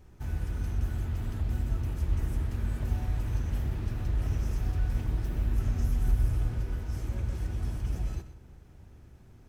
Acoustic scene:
car